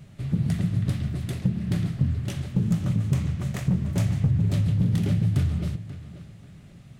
a group of drummers in a street performance in Plaza Nueva, Seville, Spain. Equalized this sample to enhance sound
ambiance, binaural, christmas, city, drums, field-recording, percussion, spain, street, winter